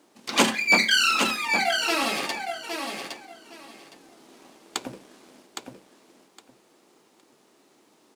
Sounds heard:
squeak